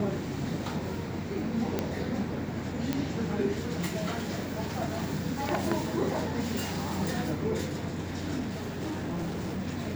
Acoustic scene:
subway station